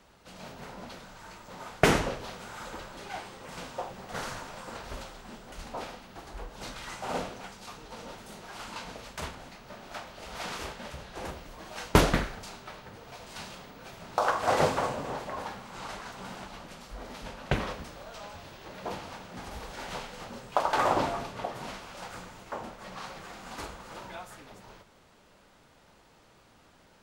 sound of bowling game with players in the pub.
bowling, bowling-lanes, bowling-machine, pub